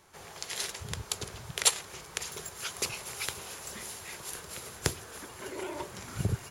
Dog growling
A maltese terrior cross growling when its ball is being snatched away.